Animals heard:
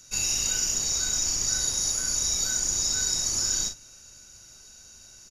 Amazonian Trogon, Spot-winged Antshrike, Striped Woodcreeper